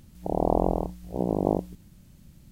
phone back texture contact 2
Contact mic edge rubbed against ribbed rubber back texture of a Motorola Moto X.